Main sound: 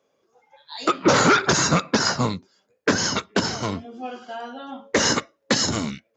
cough